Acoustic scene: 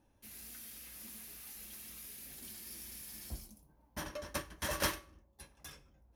kitchen